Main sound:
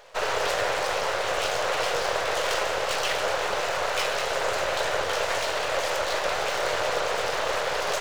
pump